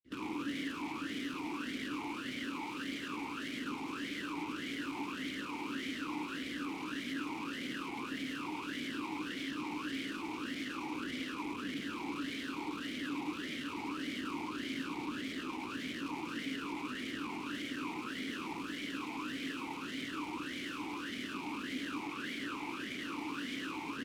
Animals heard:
Winter Wren